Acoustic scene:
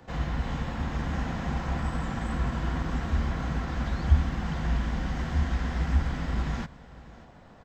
residential area